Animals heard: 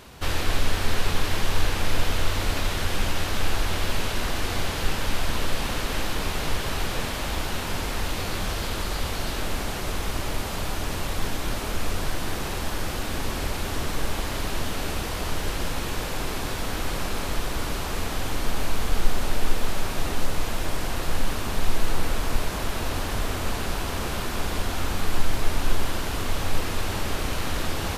Ovenbird